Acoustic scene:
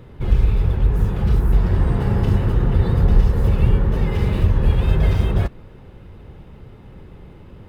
car